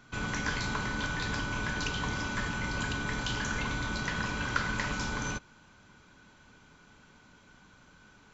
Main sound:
pump